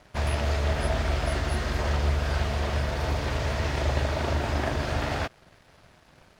Long clip of helicopter flying in, landing, and taking off again. I left a lot before and after so you can fade it in and out as much as you want. Used iZotope RX5 to remove loud bird sounds during the main portion of the helicopter sound.
helicopter, landing, take-off